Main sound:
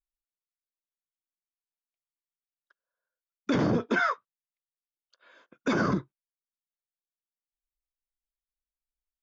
cough